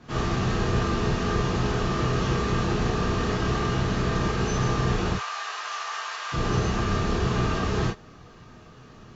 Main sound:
pump